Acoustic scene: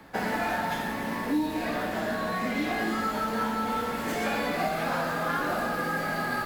crowded indoor